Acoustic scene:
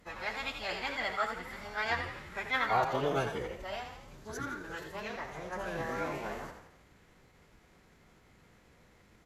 crowded indoor